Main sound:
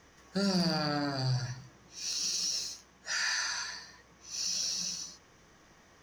sigh